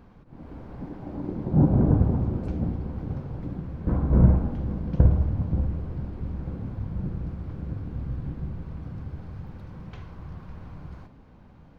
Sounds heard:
thunder, thunderstorm